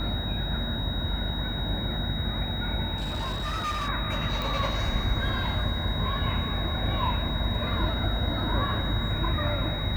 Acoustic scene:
residential area